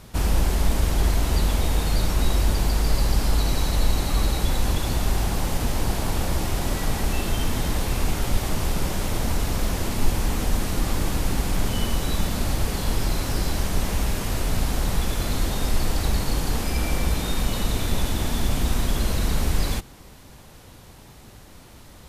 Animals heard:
Black-throated Blue Warbler, Hermit Thrush, Winter Wren